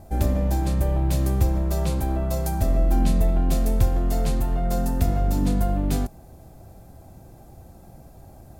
An African style beat made in Ableton using a delayed piano, pads and drums.
100bpm, beat, drums, piano, rhytmic, sequence